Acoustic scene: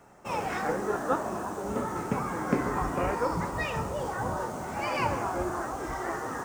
park